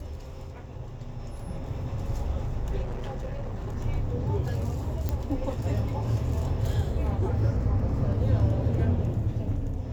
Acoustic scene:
bus